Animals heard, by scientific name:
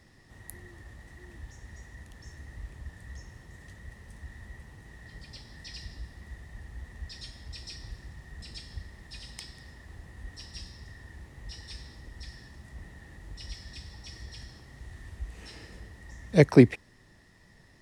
Oecanthus fultoni